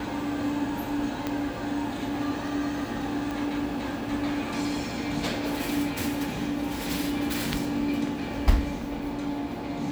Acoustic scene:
cafe